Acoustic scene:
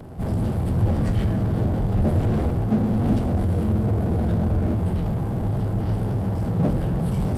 bus